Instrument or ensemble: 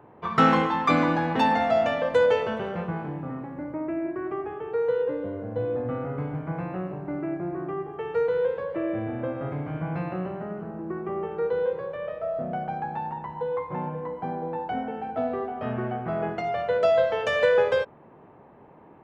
solo piano